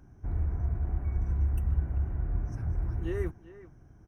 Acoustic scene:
car